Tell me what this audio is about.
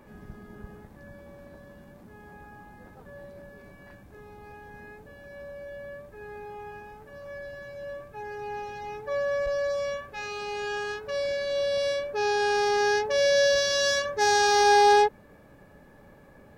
Poliisiauto, vanha, sireeni, hälytysajoneuvo, tulo / Emergency vehicle, old police car, hi-lo siren, approaching from far away, stopping, doors closed
Poliisiauto, hälytyssireeni, pii-paa (hi-lo), lähestyy kaukaa, pysähtyy, ovet.
Paikka/Place: Suomi / Finland / Helsinki
Aika/Date: 10.01.1959
Yleisradio, Sireeni, Poliisiauto, Siren, Finland, Police-car, Finnish-Broadcasting-Company, Tehosteet, Emergency-vehicle, Yle